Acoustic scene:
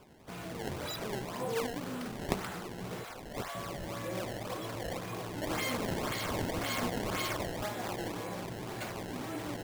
restaurant